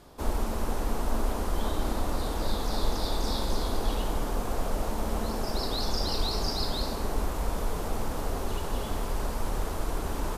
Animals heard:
Common Yellowthroat, Ovenbird, Red-eyed Vireo